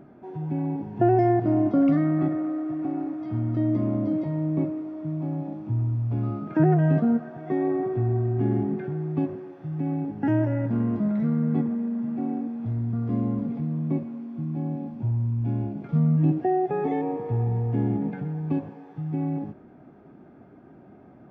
Jazzy Vibes #78 - Jazz Guitar Medley
Acoustic, Acoustic-Guitar, Background, Chill, Clean, Cool, Electric, Electric-Guitar, Guitar, Instrumental, Jam, Jazz, Jazz-Band, Jazz-Guitar, Jazzy, Lead-Guitar, Mellow, Melody, Mood, Music, Relax, Rhythm-Guitar, Smooth, Solo, Soundtrack